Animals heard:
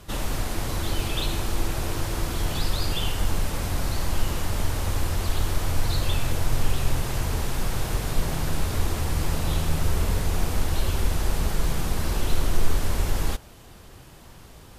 Red-eyed Vireo